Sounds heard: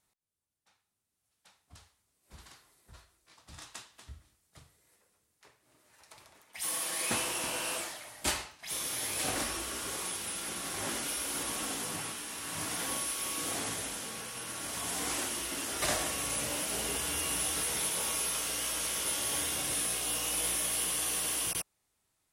footsteps, vacuum cleaner